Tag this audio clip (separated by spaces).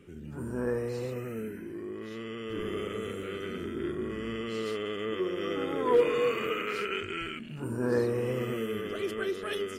zombie-stampede brains